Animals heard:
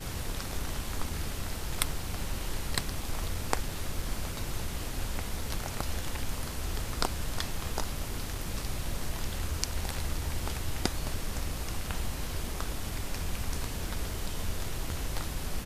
Black-throated Green Warbler